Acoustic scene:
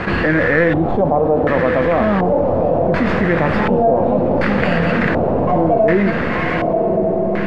crowded indoor